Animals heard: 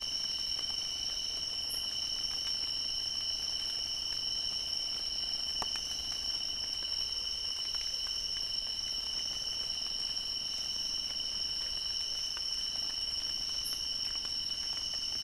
White-eared Ground-Sparrow